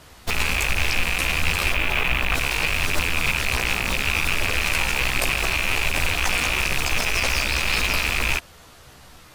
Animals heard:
Chestnut-sided Warbler